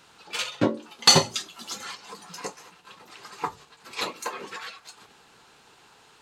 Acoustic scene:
kitchen